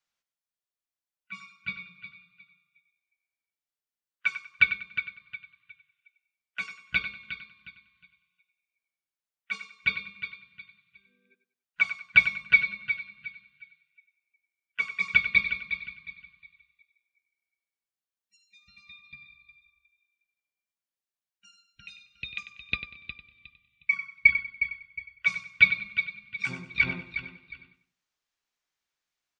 Some spooky sound effects created by using my guitar and a vintage analog delay unit. Medium delay.